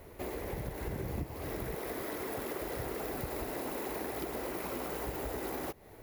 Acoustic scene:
park